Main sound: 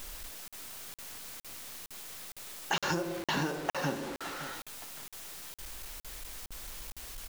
cough